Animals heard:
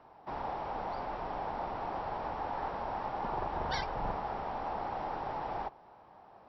Hawaii Amakihi